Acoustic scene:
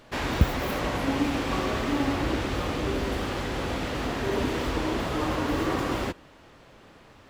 subway station